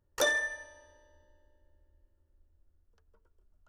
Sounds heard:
keyboard (musical), musical instrument, music